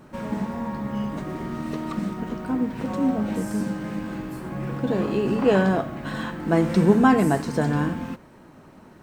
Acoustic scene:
crowded indoor